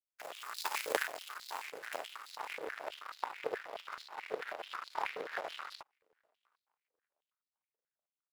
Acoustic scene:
elevator